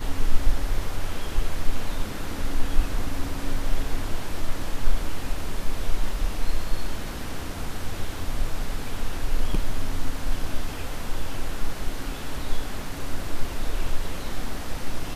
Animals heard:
Black-throated Green Warbler, Red-eyed Vireo